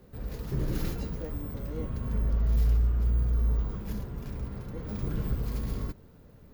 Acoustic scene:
bus